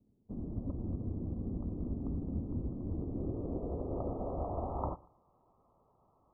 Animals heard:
Ovenbird